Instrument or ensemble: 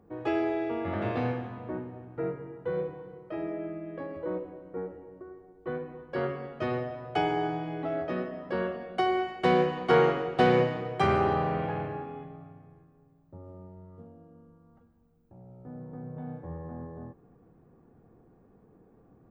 solo piano